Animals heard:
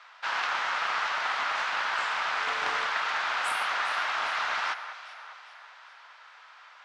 White-eared Ground-Sparrow